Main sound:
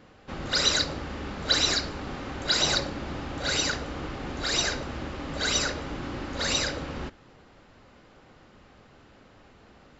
slide rail